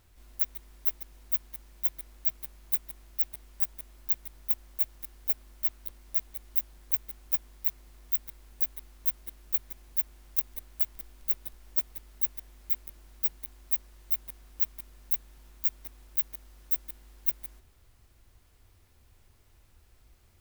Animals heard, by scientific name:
Phaneroptera falcata